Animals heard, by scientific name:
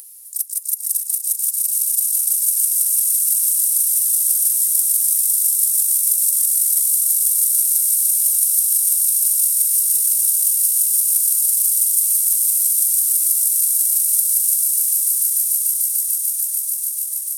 Decticus verrucivorus